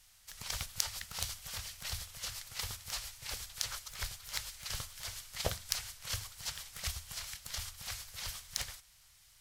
carpet 04c sandals run
Running on carpet: sandals. Recorded with a ZOOM H2 in a basement of a house, normalized with Audacity.
footsteps, footstep